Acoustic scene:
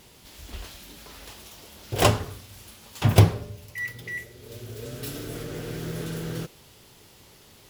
kitchen